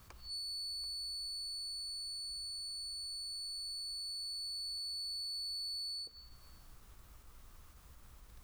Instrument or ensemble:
accordion